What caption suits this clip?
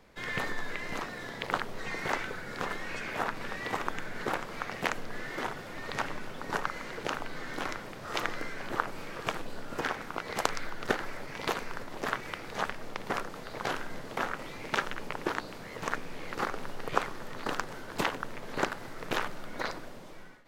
Woodland path walk in Spring with nesting rooks
A walk through woodland in Gloucestershire, UK in Spring with rooks nesting above.